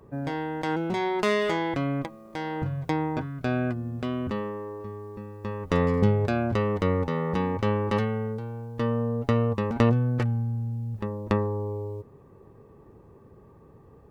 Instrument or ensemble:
acoustic guitar